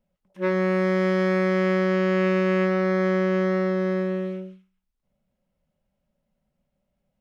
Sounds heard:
wind instrument and woodwind instrument, musical instrument, music